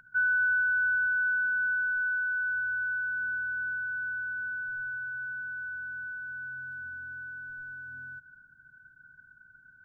Crotales Bow C-C
Careful if you're on loud speakers! Bowing a set of crotales up the chromatic scale from C to C, accordingly, with the mic at each disk. I recorded with a Zoom H4n. If you want more lower bowed notes, check out the 'Vibraphone Bow F-F' in the pack.